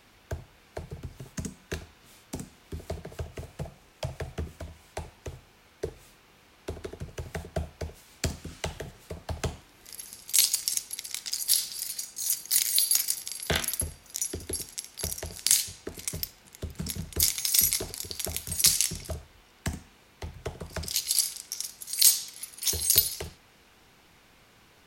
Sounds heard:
keyboard typing, keychain